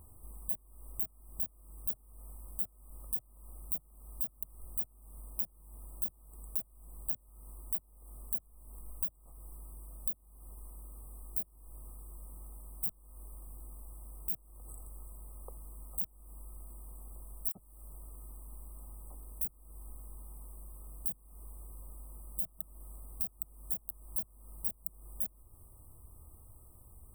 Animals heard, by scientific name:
Phaneroptera falcata